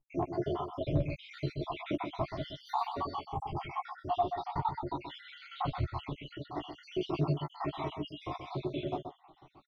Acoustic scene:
crowded indoor